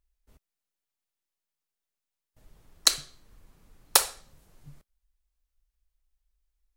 19 light switch
switching the light on and off
CZ, Czech, Panska, light, off, office, swtich